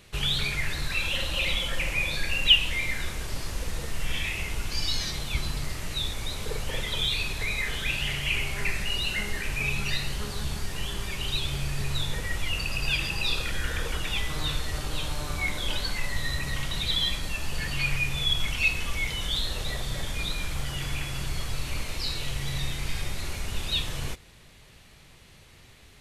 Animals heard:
Apapane, Hawaii Akepa, Hawaii Amakihi, Red-billed Leiothrix